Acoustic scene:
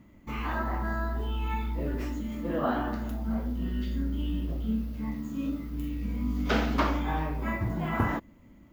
crowded indoor